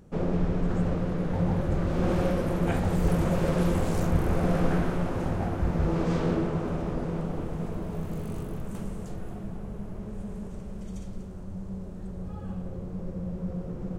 Cars passing on a metal bridge, weird metallic re-verb, recorded from under the bridge, semi interior re-verb, recorded with microtrack stereo T-microphone
pass, reverb, cars, metal, bridge